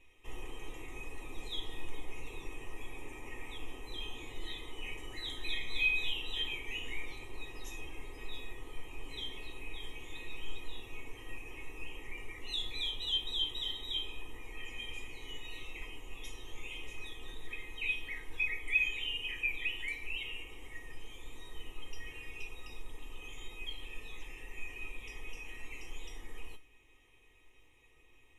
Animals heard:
Iiwi, Red-billed Leiothrix